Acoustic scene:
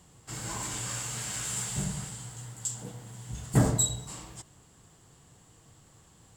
elevator